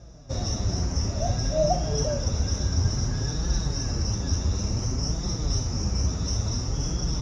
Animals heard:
Black-faced Antthrush, Fasciated Antshrike, Grayish Mourner, Piratic Flycatcher